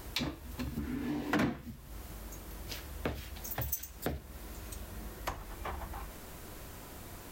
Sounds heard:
door open close, footsteps, keychain, wardrobe drawer open close